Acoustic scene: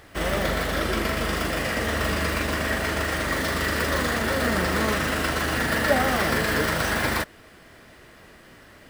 residential area